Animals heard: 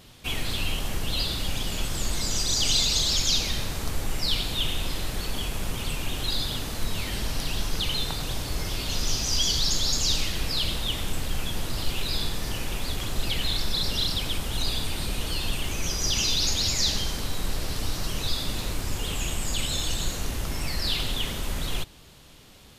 Black-and-white Warbler, Black-throated Blue Warbler, Chestnut-sided Warbler, Mourning Warbler, Red-eyed Vireo, Scarlet Tanager